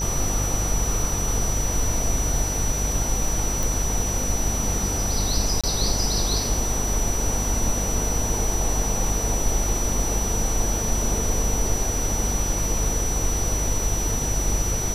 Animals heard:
Common Yellowthroat